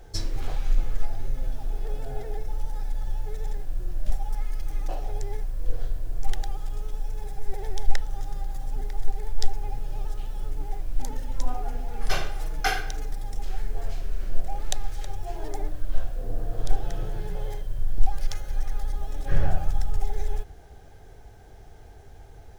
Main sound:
mosquito